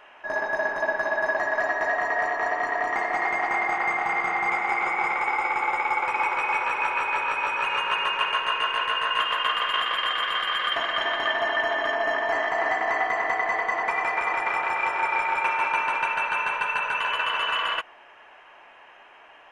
teapot on glass
the effected sound of a teapot striking a glass arranged in notes from c3
effected, glass, kitchen, teapot